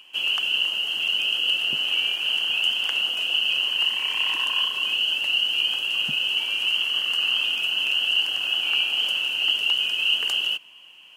forest ambiance chepachet spring night 1
(1 of 2) Nighttime in rural western Rhode Island, USA, near Chepachet. Early spring. Chorus of various species of frogs, crickets (?). Light rain. In the distance, briefly, calls of some creature of the night: an owl or canine?
rain, springtime, crickets, rural, spring, rhode-island, night, new-england, frogs, forest